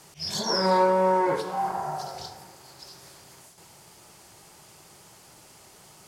Single moo, some bird chirps in background. Matched Stereo Pair (Clippy XLR, by FEL Communications Ltd) into Sound Devices Mixpre-3
barn, cattle, cow, farm, moo, mooing